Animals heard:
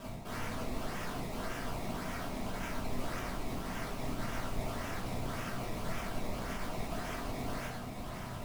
Tufted Titmouse